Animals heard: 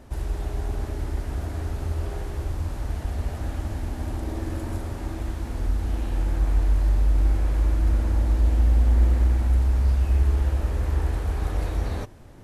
Ovenbird